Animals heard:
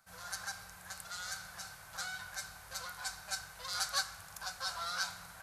Canada Goose